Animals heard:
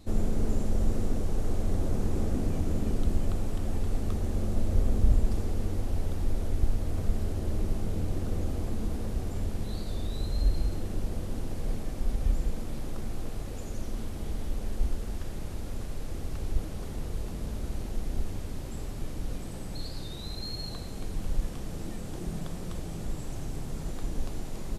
Eastern Wood-Pewee